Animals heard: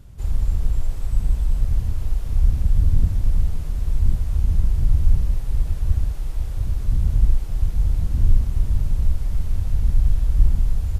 Golden-crowned Kinglet